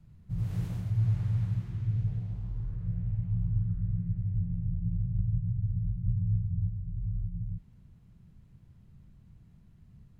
Kolag System in IG date 248/6/3048. Due to an issue with gravity regulator GR07, we had to land on the third closest planet, which, upon assessment, was found to be the least hazardous in the closest 11 candidates. With some luck we managed to approach the surface far away from an area where we observed interesting greenish atmospheric explosive phenomena, very different from normal electric discharges. The scientific team determined that these are also the source of repetitive rumble sounds that, due to the reflectivity of atmospheric layers with higher than average density, become the ominous echoes that can be heard in the attached field recording. Some oxygen makes the gases breathable with AOF9 filters. Ship repair has begun. The sounds can be nice to hear for a while but it is certain that they would have an impact on the team's psychological integrity in the long run so all human resources are temporarily allocated to repairs as we're eager to return to our journey.
In faith,